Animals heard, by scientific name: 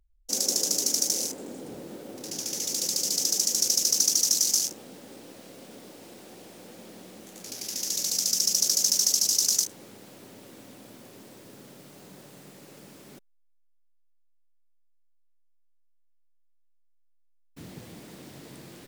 Chorthippus biguttulus